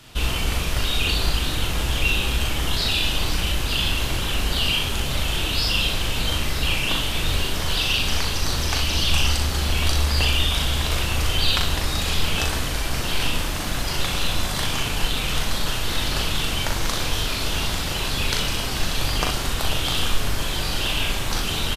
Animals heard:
Ovenbird, Red-eyed Vireo